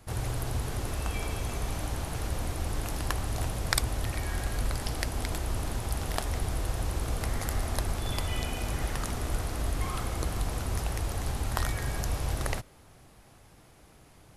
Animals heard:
Red-bellied Woodpecker, Wood Thrush